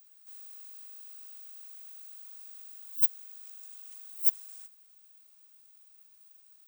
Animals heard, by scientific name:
Poecilimon nobilis